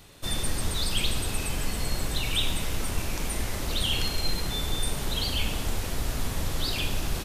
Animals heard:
Black-capped Chickadee, Eastern Chipmunk, Hermit Thrush, Red-eyed Vireo